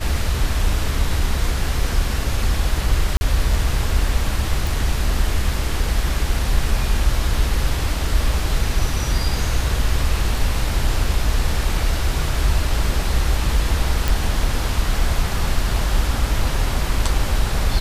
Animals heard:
Black-throated Green Warbler, Red-eyed Vireo